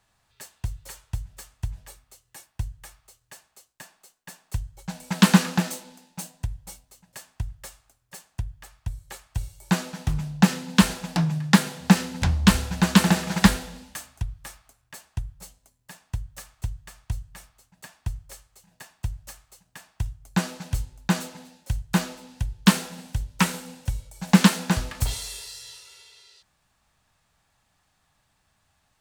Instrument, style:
drum kit, neworleans